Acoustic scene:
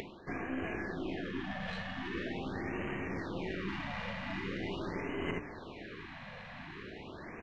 subway